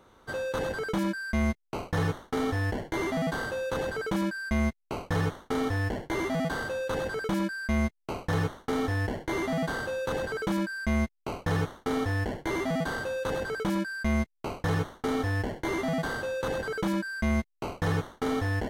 FREE HOTDOGS
8-bit, Video-Game, 8bit, chiptune